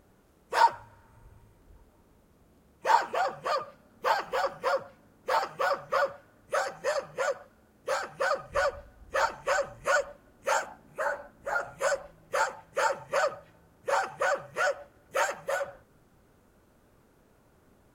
Koira haukkuu, sekarotuinen / Cross-bred dog barking in the barnyard
Sekarotuisen koiran kiivasta haukuntaa maalaistalon pihalla.
Paikka/Place: Suomi / Finland / Kitee, Kesälahti
Aika/Date: 28.11.1989